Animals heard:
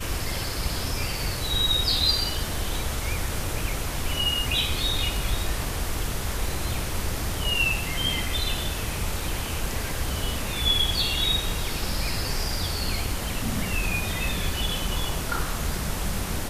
Common Raven, Hermit Thrush, Orange-crowned Warbler